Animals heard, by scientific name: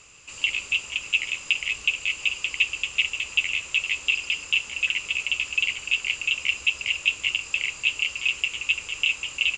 Sphaenorhynchus surdus